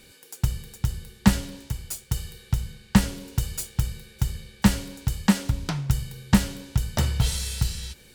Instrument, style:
drum kit, pop